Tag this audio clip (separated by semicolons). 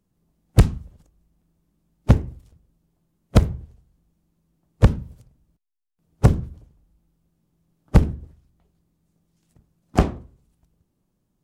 bass; boom; kick; low; thud; thump